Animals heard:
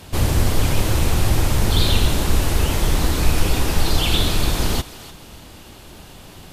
Ovenbird, Red-eyed Vireo